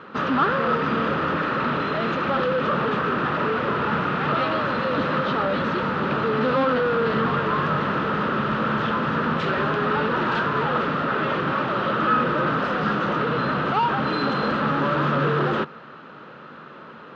Rue Rivoli Paris
Rivoli street in Paris, afternoon, early automn 2007.
People are walking and talking on the pavement. Traffic all around.
Recorded with AB ORTF Schoeps
Recorded on Fostex FR2,
cars, city, crowd, field-recording, paris, people, street, tourist, town, traffic, urban